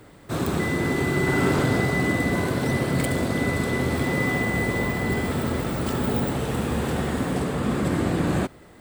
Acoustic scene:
street